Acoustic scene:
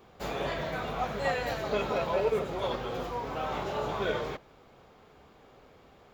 crowded indoor